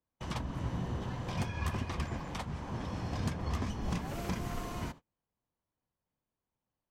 Tram02 links rechts
A 30" clip of a streetcar (tram) in Amsterdam (the Netherlands) passing by using its bell. Later in the clip voices of people passing by can be heard.
amsterdam, bell, field-recording, streetcar, tram, tramway, voices